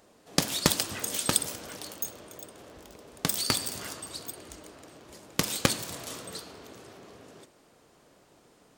adult professional boxer hits punching bag with trainer comments in Russian 04
Professional boxer hits punching bag while training routine, his trainer gives some comments in Russian language. Huge reverberant gym.
Recorded with Zoom F8 field recorder & Rode NTG3 boom mic.
punch, trainer, kid, punching-bag, box, Russian, hits, sport, fighter, boy, training, punching, boxing